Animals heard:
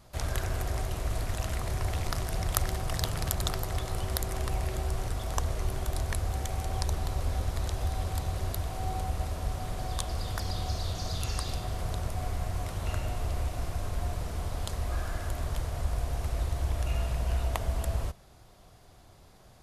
Ovenbird, Red-bellied Woodpecker